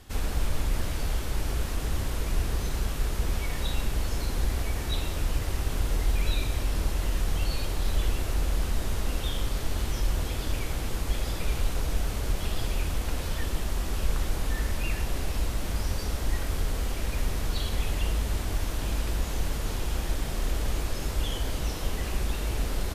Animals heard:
Red-eyed Vireo